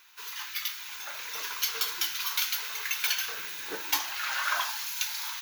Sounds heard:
cutlery dishes, running water